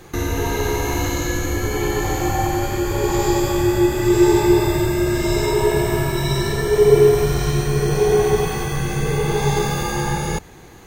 This emulates the sound of accelerating to warp speed or some other crazy fast velocity. Originally a clock and pendulum, modified of course. (During playback, there is a chirping sound, but upon download, it vanishes when played.)